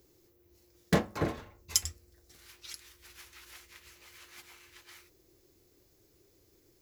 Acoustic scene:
kitchen